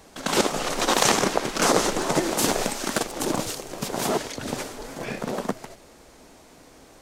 footsteps boots crunchy snow nice
snow, boots, crunchy, footsteps